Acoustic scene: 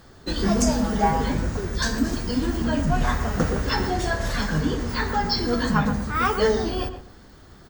bus